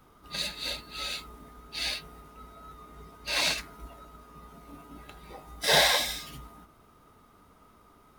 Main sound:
sniff